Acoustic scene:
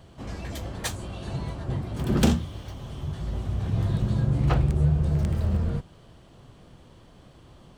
bus